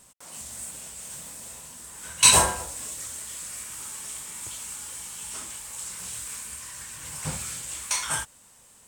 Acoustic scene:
kitchen